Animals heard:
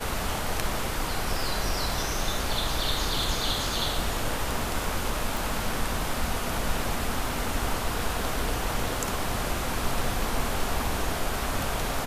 Black-throated Blue Warbler, Ovenbird